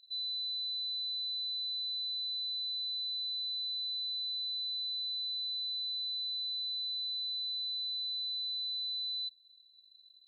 Set computer volume level at normal. Using headphones or your speakers, play each tone, gradually decreasing the volume until you cannot detect it. Note the volume setting (I know, this isn't easy if you don't have a graduated control, but you can make some arbitrary levels using whatever indicator you have on your OS).
Repeat with next tone. Try the test with headphones if you were using your speakers, or vice versa.
tone, sine-wave, hearing-test